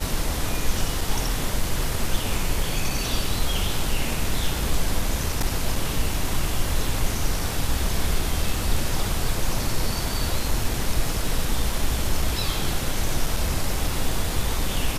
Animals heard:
Black-capped Chickadee, Black-throated Green Warbler, Scarlet Tanager, Yellow-bellied Sapsucker